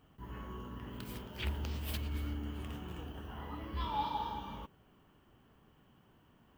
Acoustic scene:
park